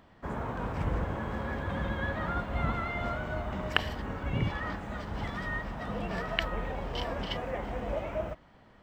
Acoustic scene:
residential area